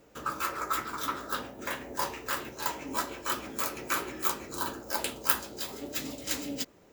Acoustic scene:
restroom